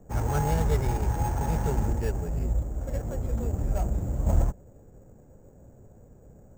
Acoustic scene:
car